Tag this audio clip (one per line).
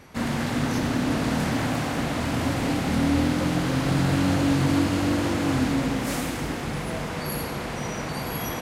ambiance
ambience
ambient
atmosphere
city
england
field-recording
london
night
nighttime